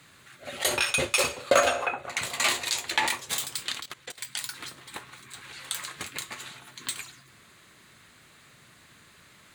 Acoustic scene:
kitchen